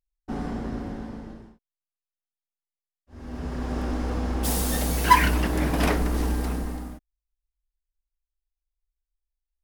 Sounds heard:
vehicle